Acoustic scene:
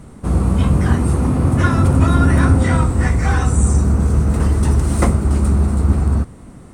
bus